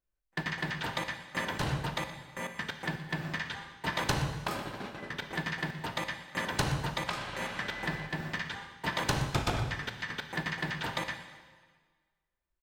I recorded my printer with my iPhone and the Mikey from Blue Microphones. Then I edited, gated and processed the hell out of it.
120bpm, iphone, loop, mechanical, mikey, printer, rhythm, tenfour